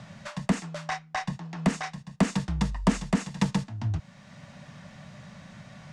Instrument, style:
drum kit, funk